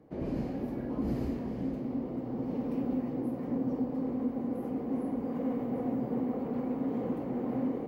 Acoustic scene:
subway